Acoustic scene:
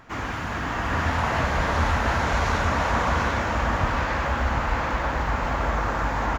street